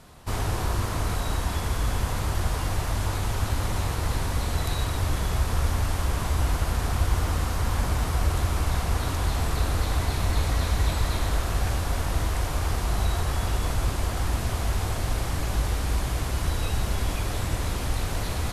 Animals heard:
Black-capped Chickadee, Northern Cardinal